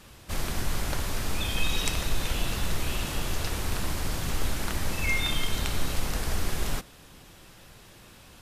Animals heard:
Great Crested Flycatcher, Wood Thrush